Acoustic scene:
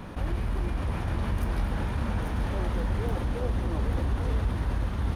street